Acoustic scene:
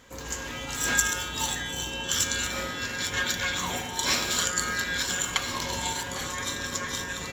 restroom